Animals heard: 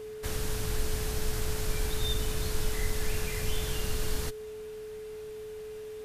Hermit Thrush, Swainson's Thrush